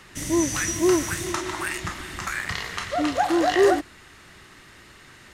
Dschungel Sarmat
Produced during "Kunst & Krempel 2019" at Olympiapark in Munich, Germany. Some sound design for a film.